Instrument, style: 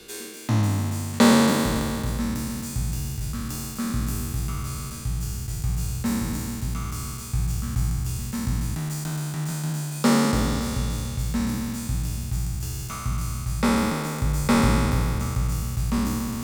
drum kit, afrocuban